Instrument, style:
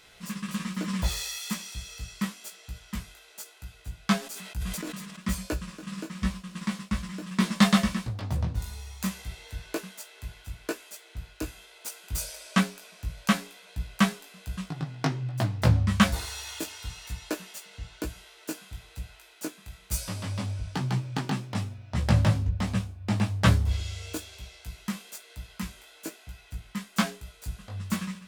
drum kit, latin